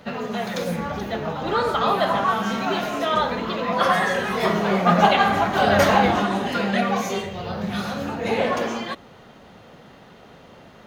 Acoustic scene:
crowded indoor